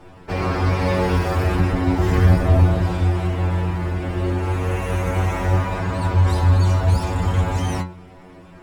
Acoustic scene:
street